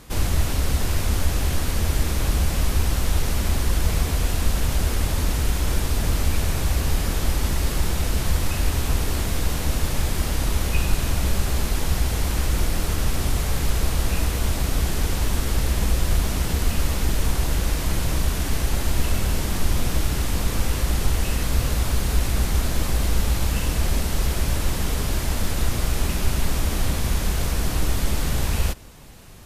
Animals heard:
Swainson's Thrush